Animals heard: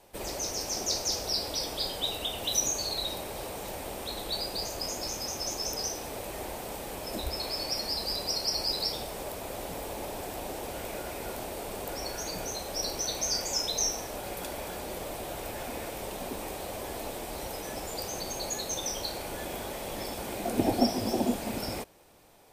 Brown Woodland-Warbler